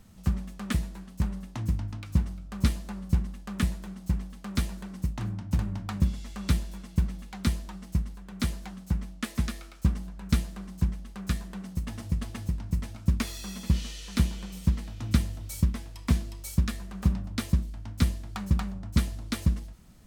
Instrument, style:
drum kit, rock